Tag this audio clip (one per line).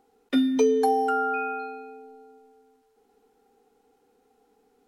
horror
detective
horror-fx
Suspicion
reasoning
horror-effects